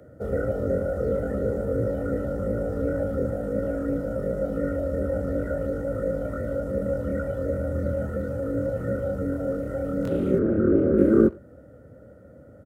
spirit of the flame
This is overlayed and depitched white noise with several choruses and flanges. Around the middle of the file the flanges are in very nice harmony and creates a very pure sound.